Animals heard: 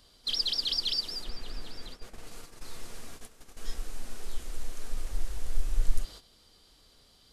Hawaii Amakihi